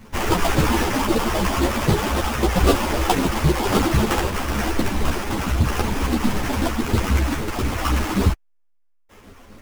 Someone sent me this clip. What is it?
Paddle boat on water